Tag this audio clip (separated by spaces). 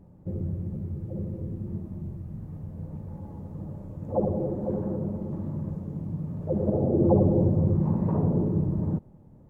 Golden-Gate-Bridge wikiGong contact-mic Schertler field-recording Marin-County DYN-E-SET San-Francisco steel